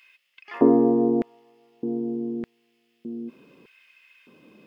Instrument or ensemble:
electric guitar